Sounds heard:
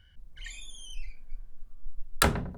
slam, door, domestic sounds and home sounds